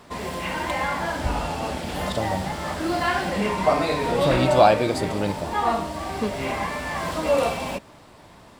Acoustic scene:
restaurant